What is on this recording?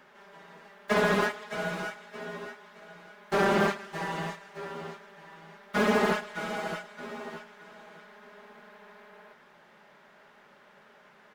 horror effect2
made with vst instruments
pad, soundeffect, trailer, background, thrill, dramatic, ambience, drama, film, spooky, music, dark, scary, cinematic, creepy, horror, sfx, movie, mood, suspense, background-sound, deep, space, drone, soundscape, weird, sci-fi, thriller, ambient, atmosphere